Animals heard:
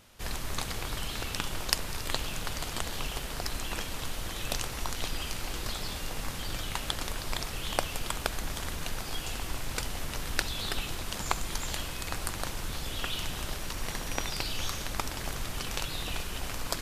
Black-throated Green Warbler, Blackburnian Warbler, Red-eyed Vireo